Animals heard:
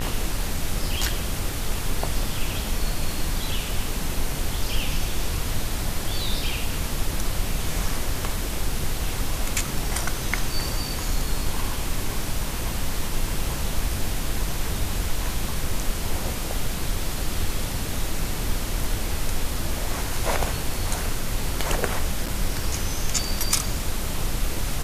Black-throated Green Warbler, Red-eyed Vireo